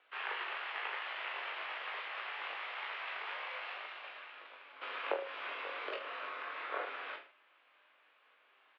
Cracking open a can of Diet Coke, pouring into a glass and chugging it down.
Recorded with a TASCAM DR-40